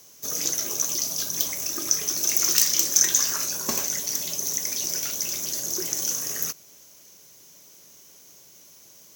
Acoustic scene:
restroom